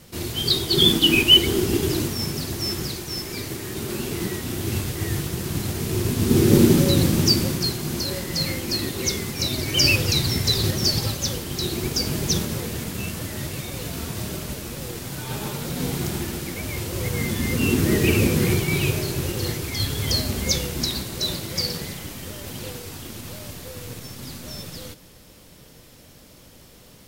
Recorded with cell.
Early summer, czech wood outside the camp, early evening ambiance